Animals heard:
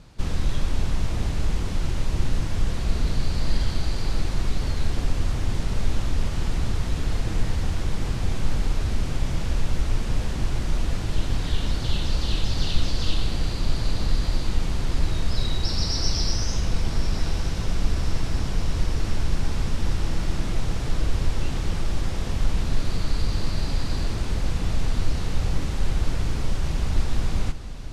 Black-throated Blue Warbler, Ovenbird, Pine Warbler